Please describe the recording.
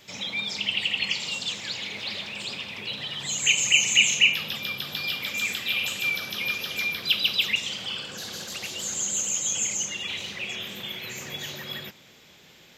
20190416.riverbank.nightingales
Male Nightingale chorus singing like crazy in the morning near a small river. This would have been a good recording, unfortunately I just noticed the roar of vehicles on a distant motorway is also heard. Audiotechnica BP4025 inside windscreen and into SD MixPre-3 recorder. Recorded in the riverbanks of the Guadiato River near Espiel, on the Sierra Morena (Cordoba, S Spain) .
south-spain, bird, nature, field-recording